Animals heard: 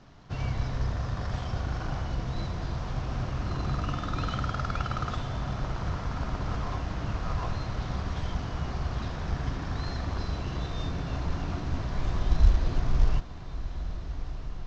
Black-capped Chickadee, Common Grackle, Eastern Phoebe, unidentified bird